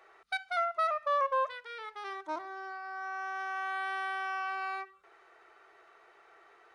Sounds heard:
wind instrument and woodwind instrument, musical instrument, music